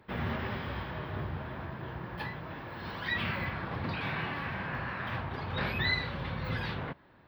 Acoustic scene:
bus